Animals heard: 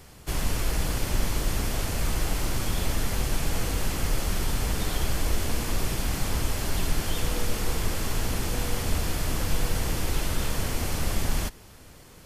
Blue-headed Vireo, Mourning Dove